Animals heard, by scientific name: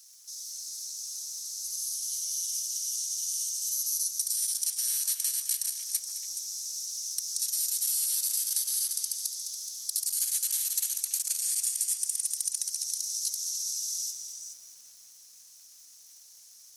Magicicada cassini